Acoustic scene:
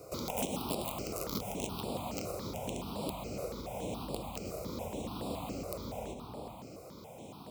street